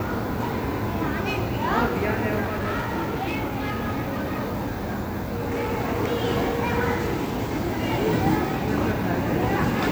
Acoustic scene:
park